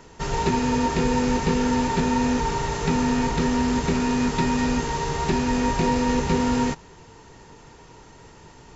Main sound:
slide rail